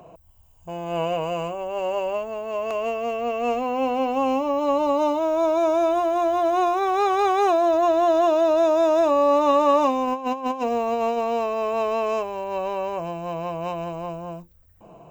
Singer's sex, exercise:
male, scales